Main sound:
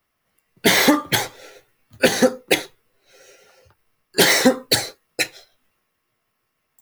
cough